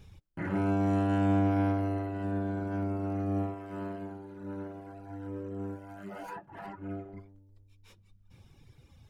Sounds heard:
bowed string instrument, musical instrument, music